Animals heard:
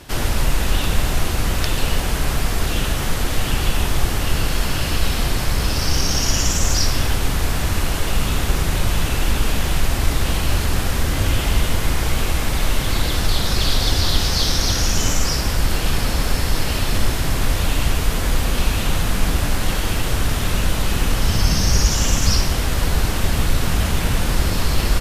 Northern Parula, Ovenbird, Pine Warbler, Red-eyed Vireo